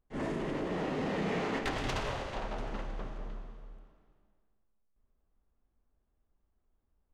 Gates of Hell (Gate Slam 1)
Made from taking two large ATX (the form factor, the chassis) computer panels (that I havent used in quite some time), rubbing the entirety of them together quite brashly (one is on the ground), keeping the recorder on XY setup in my other hand in unison then dropping them onto each other. Inside of REAPER, I begin changing the rate and pitching them down and applied saturation, distortion and reverberation gave them a very clean effect of a decrepit gate shutting down.
Good for trapping your enemies in a battle to the death for which the title is inspired from; one of those tension moments a person in a film/game finds themselves in.
industrial, close, shuttting, down, gate, trap, metal, shut, slam